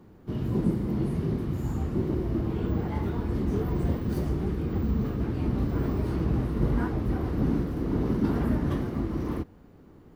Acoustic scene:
subway